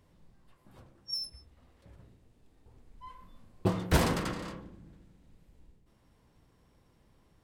Found an old abandoned truck on a hike - recorded the squeaking and creaking of the doors opening and closing and stressing different parts of the metal. (It was done outdoors, so there may be some birds)